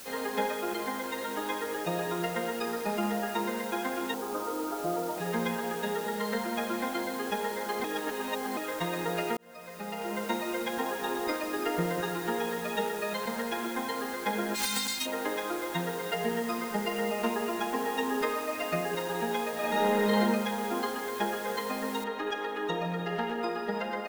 very emotional and dreamy lushful pluck sound creted using a 4play M4L device
made in albeton live.
string, pluck, film, movie